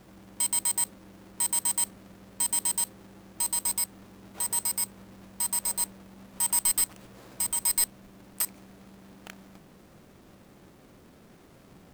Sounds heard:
alarm